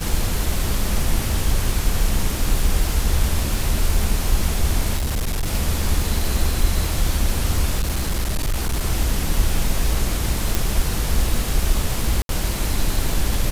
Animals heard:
Black-throated Green Warbler, Winter Wren